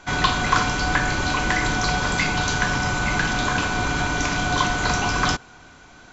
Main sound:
pump